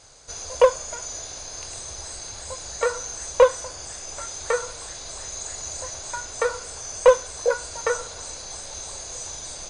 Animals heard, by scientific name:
Boana faber